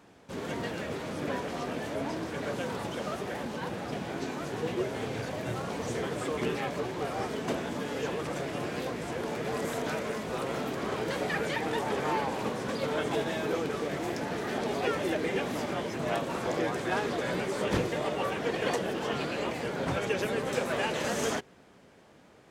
crowd ext large dense street before parade in crowd Montreal, Canada
before, Canada, crowd, dense, ext, large, Montreal, parade, street